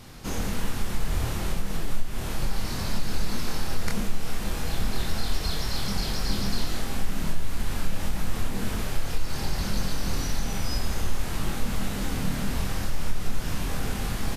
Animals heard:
Black-throated Green Warbler, Ovenbird, Swamp Sparrow